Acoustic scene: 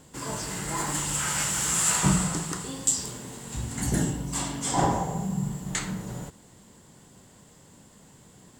elevator